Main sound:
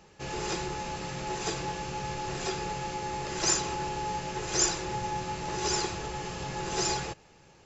slide rail